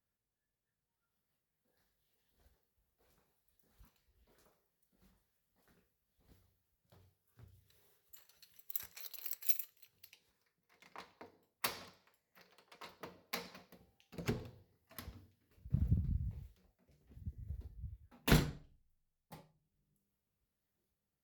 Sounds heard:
door open close, footsteps, keychain, light switch